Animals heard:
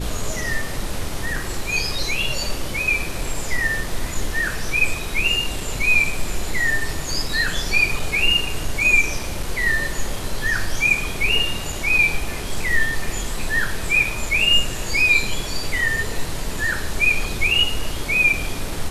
Yellow-backed Oriole